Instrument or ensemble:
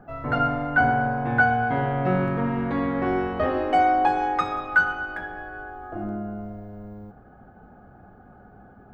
solo piano